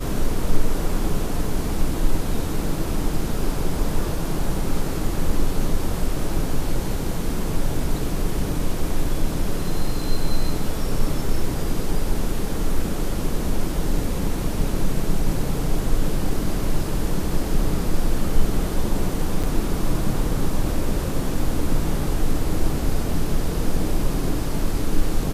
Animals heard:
White-throated Sparrow